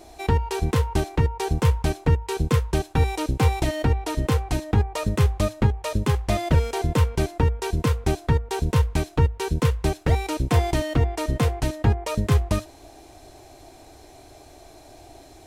A short loop with a happy theme. High dynamic range.
This was made to work on a wide volume-range without using any compression